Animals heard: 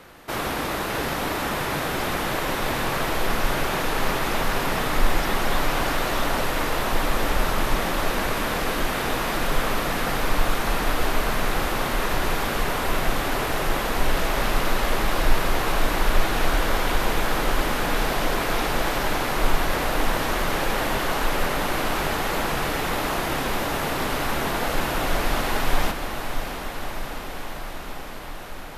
American Pipit